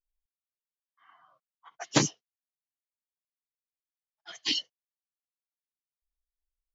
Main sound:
sneeze